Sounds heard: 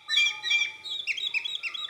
bird, wild animals, animal